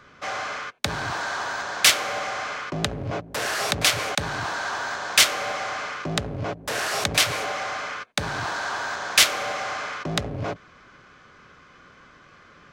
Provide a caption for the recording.
120 BPM Highly Processed Drum Beats